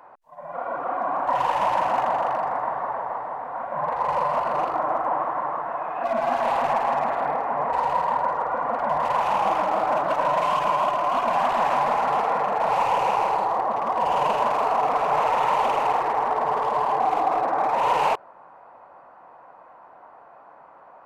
hypnotic line
A flowerloop remix:
This is a rather soft sound with a chill tone. Here I used primarily reverb.